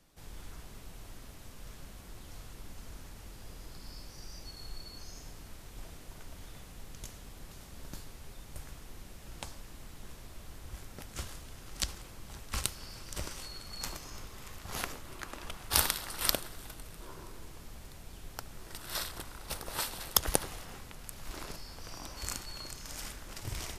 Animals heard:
Black-throated Green Warbler